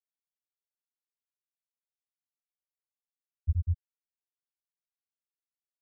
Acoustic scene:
bus